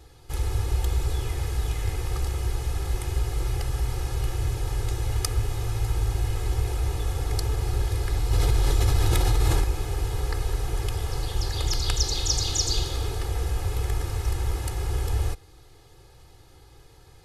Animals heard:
Ovenbird